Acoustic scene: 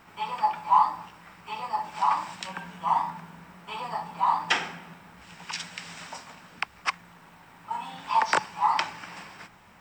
elevator